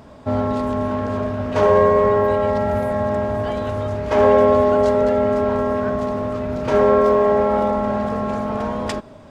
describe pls
Street ambience and Mosteiro de São Bento's bell.
Ambiente de rua com sino do Mosteiro de São Bento, São Paulo, canais 01 e 02.
Recorded with Sennheiser MKH-416 and Tascam DR-680 for "Os Irmãos Mai" project, short-length film directed by Thais Fujinaga.
ambiente, bell, cathedral, church, church-bell, igreja, mosteiro, mosteirodesaobento, rua, saobento, sino